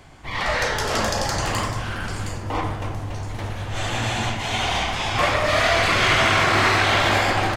garage door opening - recorded from outside